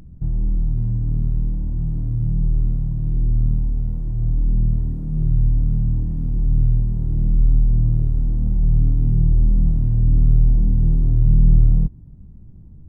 low tone final
oh the horror. good and slow, like real life. made for class.
sharpen, slow